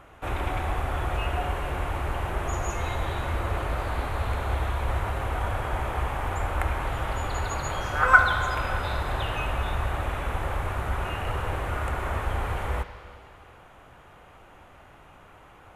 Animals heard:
Belted Kingfisher, Black-capped Chickadee, Canada Goose, Red-winged Blackbird, Song Sparrow